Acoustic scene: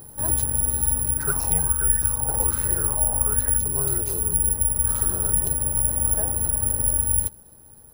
car